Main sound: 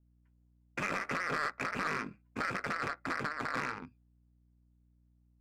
throat clearing